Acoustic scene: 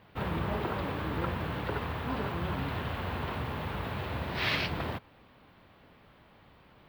residential area